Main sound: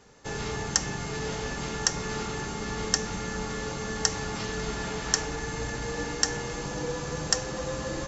valve